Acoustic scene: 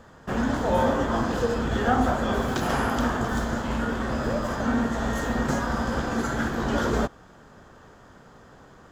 crowded indoor